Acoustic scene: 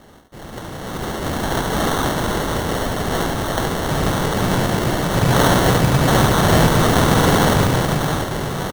subway